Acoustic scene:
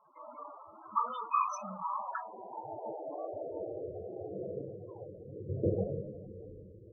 elevator